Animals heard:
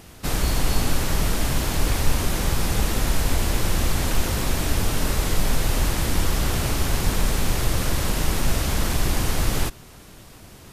Black-throated Green Warbler